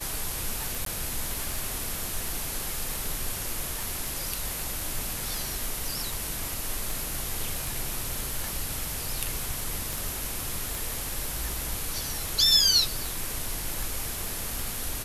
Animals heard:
Hawaii Amakihi, Hawaiian Hawk, House Finch